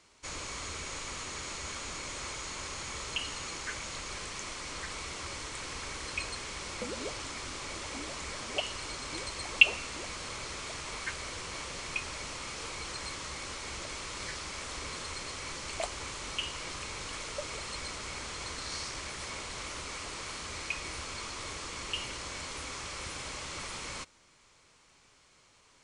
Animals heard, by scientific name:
Sphaenorhynchus surdus